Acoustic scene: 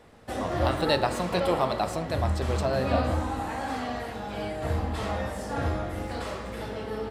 cafe